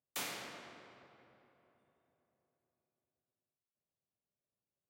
Small Plate 05
Impulse response of an American made stainless steel analog plate reverb. There are 5 impulses of this device in this pack, with incremental damper settings.
IR, Response, Impulse, Plate, Reverb